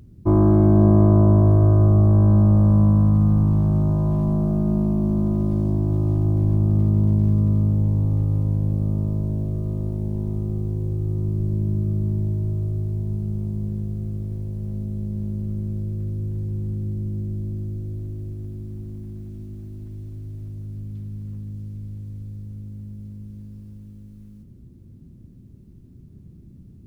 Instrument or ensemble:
grand piano